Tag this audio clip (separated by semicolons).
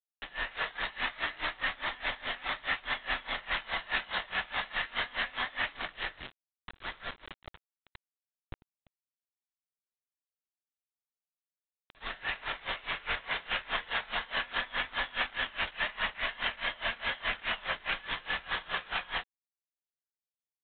Battery; Dynastar; Jitter; T2-1; T2xorT1